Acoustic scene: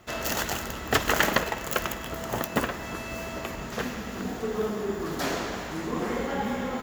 subway station